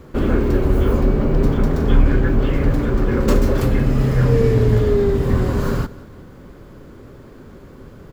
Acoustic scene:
bus